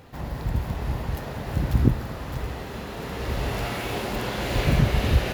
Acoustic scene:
street